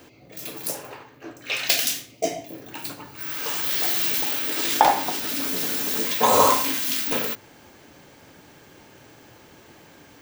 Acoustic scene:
restroom